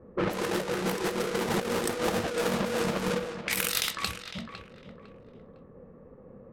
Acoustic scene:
restroom